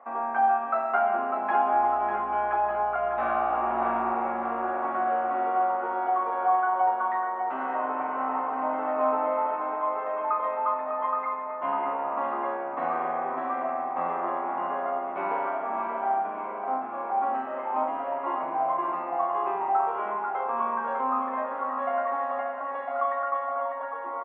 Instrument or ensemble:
solo piano